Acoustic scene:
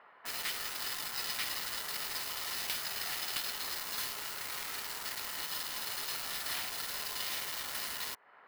elevator